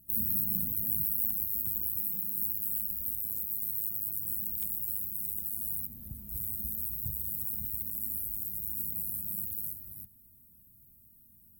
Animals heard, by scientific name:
Roeseliana roeselii